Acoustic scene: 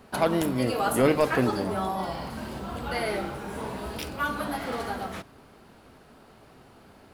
cafe